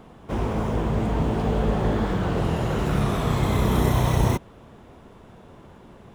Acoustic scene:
street